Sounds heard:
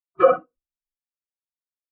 microwave oven, domestic sounds and home sounds